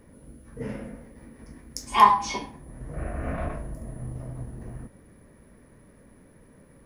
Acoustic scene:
elevator